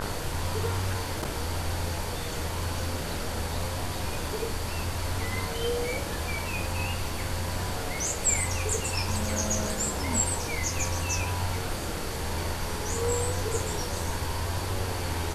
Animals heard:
Andean Motmot, Chestnut-capped Brushfinch, White-tipped Dove